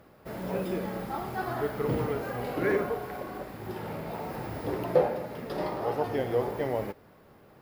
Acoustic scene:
cafe